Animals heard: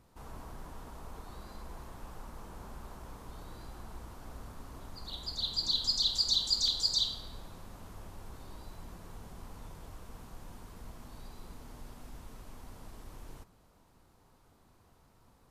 Hermit Thrush, Ovenbird